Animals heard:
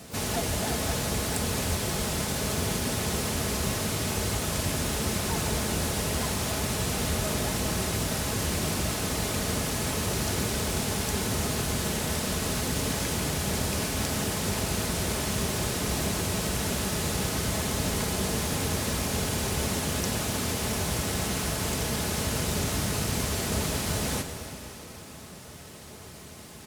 Hawaiian Petrel